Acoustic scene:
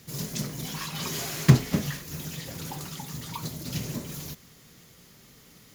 kitchen